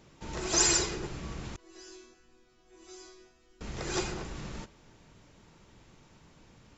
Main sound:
slide rail